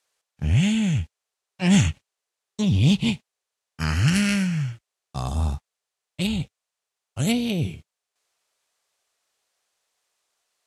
Small Smurf Noises
You roamed a forest and suddenly meet a little man who likes to make random noises. A classic, right?
little, pitch, rpg, small, smurf, voice